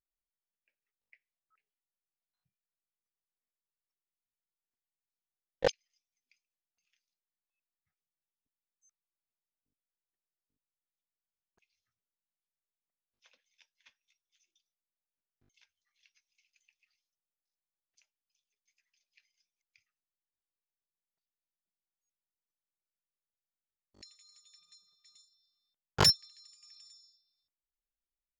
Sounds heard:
bell ringing, footsteps, keychain